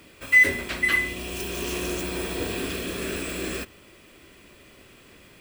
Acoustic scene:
kitchen